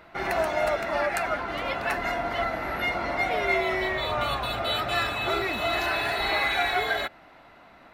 Crowd celebrates 1
A recording I made shortly after Italy beat England in the Euro-Finals 2021. People shouting and screaming, general commotion.
car, crowd, demonstration, shouting, soccer